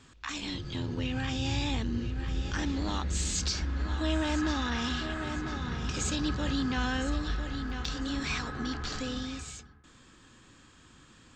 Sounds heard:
human voice